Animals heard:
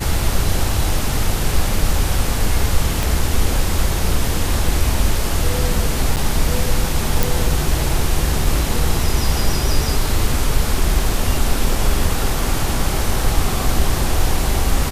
Mourning Dove, Yellow-rumped Warbler